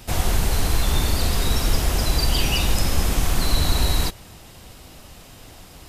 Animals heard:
Red-eyed Vireo, Winter Wren